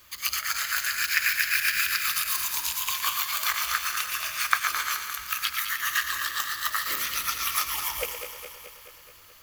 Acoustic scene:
restroom